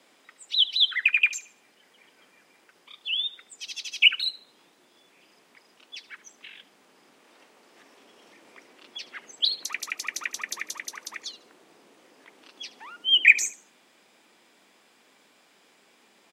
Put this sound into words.
Nightingale Denmark
Recording of thrush nightingales in Denmark.
field-recording, bird